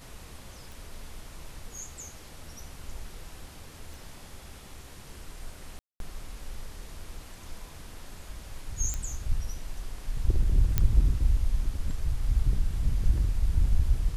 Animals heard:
Rufous-tailed Hummingbird